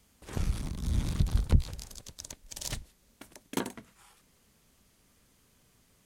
Slide and flipping through cards
cloth, fabric, hiss, metal, object, slide, swish